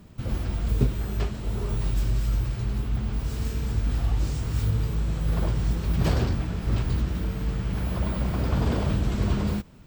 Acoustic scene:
bus